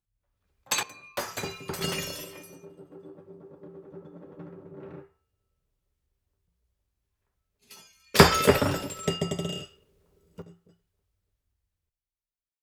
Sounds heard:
shatter, glass